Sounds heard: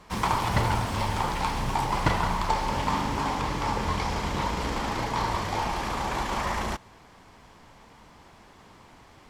livestock and farm animals and working animals, animal